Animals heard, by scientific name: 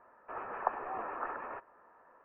Cicada orni